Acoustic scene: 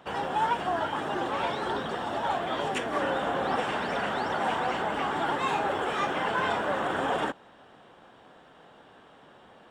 park